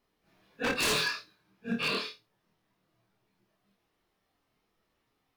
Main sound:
sneeze